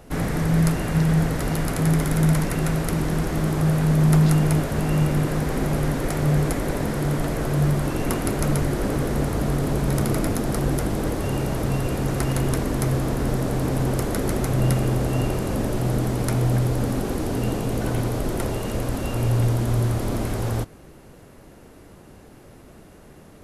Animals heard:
Tufted Titmouse